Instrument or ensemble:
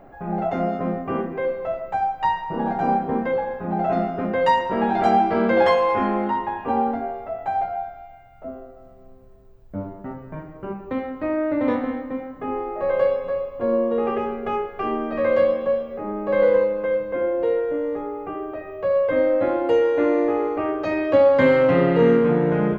solo piano